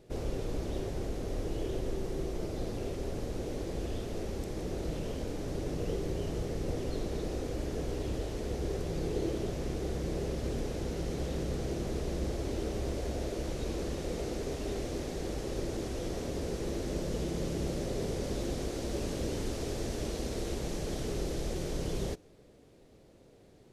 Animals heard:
Red-eyed Vireo